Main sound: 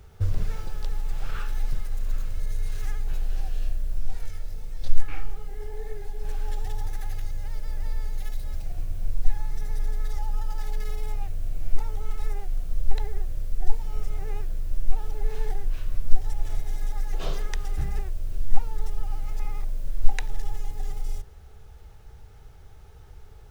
mosquito